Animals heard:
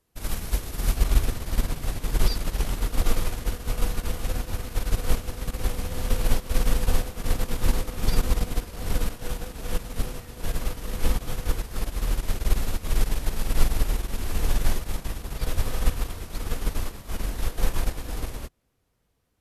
Hawaii Amakihi